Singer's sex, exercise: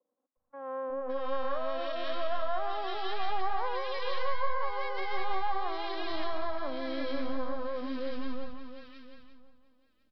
female, arpeggios